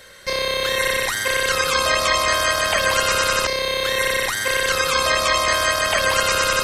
Taken from an improve session on my old Jx-8p synthesizer that was sampled straight into my k2000. This one is higher notes.
loop, instrumental, analog, instrument, synth